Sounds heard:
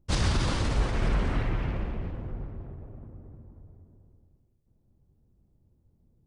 explosion